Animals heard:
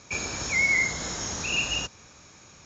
Cinereous Tinamou, Hauxwell's Thrush